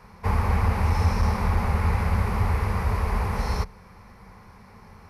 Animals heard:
Gray Catbird